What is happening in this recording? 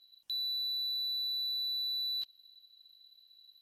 sample of gameboy with 32mb card and i kimu software
layer, boy, game